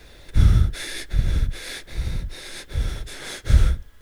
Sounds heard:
breathing, respiratory sounds